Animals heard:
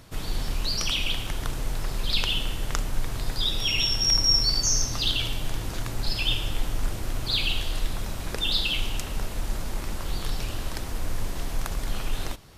Black-throated Green Warbler, Red-eyed Vireo